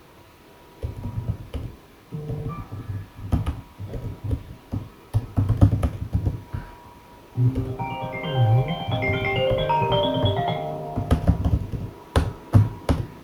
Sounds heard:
keyboard typing, phone ringing, vacuum cleaner